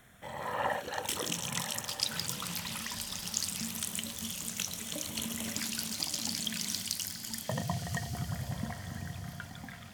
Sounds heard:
trickle and dribble, bathtub (filling or washing), sink (filling or washing), gurgling, splash and splatter, liquid, pour, domestic sounds and home sounds, water